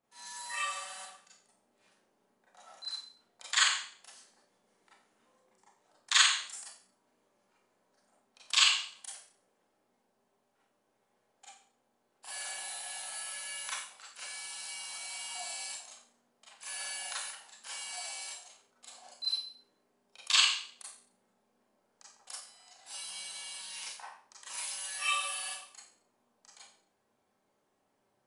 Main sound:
beep or bleep